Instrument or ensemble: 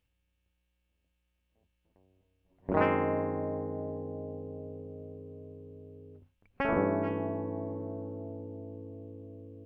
electric guitar